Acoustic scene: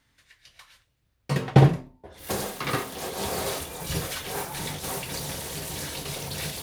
kitchen